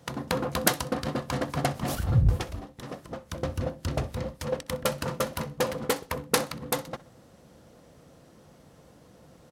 We can listen sounds recorded at school.